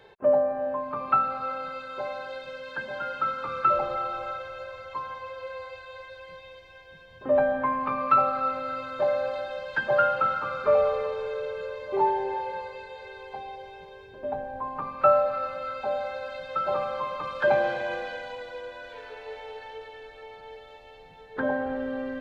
Emotional Orchestra (Korean Drama)
Genre: Drama, Emotional, Romance.
Track: 72/100
Orchestra Based Music
Romance, Film, Drama, Orchestra, Background, Music, Emotional